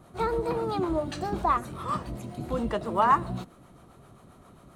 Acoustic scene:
restaurant